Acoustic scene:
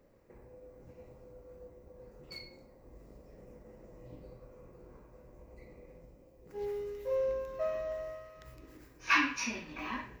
elevator